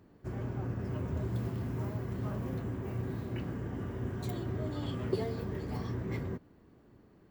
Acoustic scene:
subway